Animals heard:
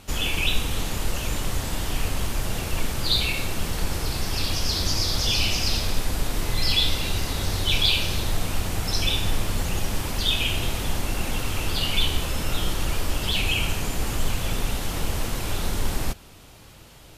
Blackburnian Warbler, Ovenbird, Red-eyed Vireo